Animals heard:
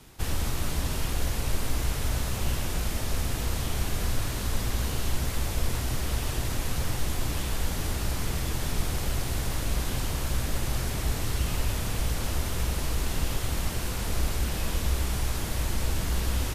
Red-eyed Vireo